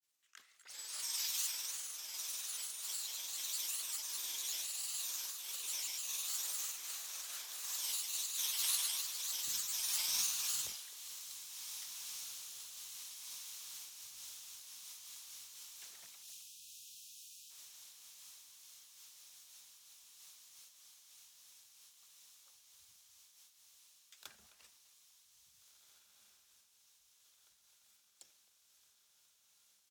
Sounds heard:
footsteps, light switch, vacuum cleaner, window open close